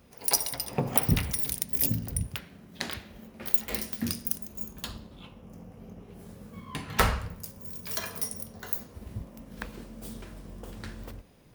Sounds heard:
door open close, footsteps, keychain, running water